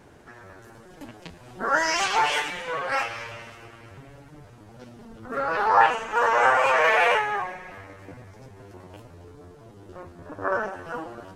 Cat fight slomo
I loved the first cat fight scene so much that I felt I wanted to slow it down so one can hear what happens. This is time stretched with FL Studio 7.